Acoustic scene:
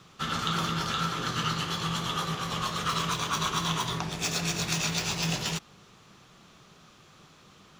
restroom